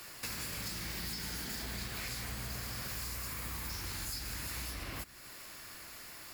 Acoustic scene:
street